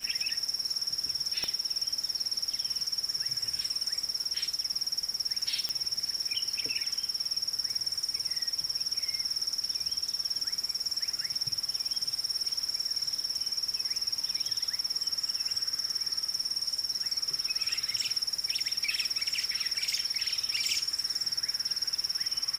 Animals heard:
Common Bulbul, White-browed Sparrow-Weaver